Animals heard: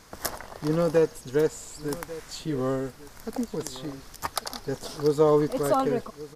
Northern Parula